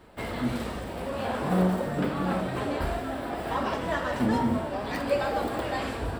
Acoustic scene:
crowded indoor